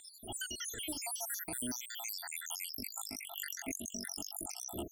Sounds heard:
squeak, cupboard open or close, door, domestic sounds and home sounds